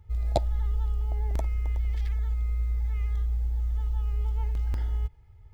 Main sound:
mosquito